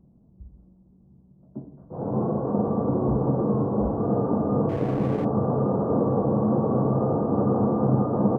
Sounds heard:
coffee machine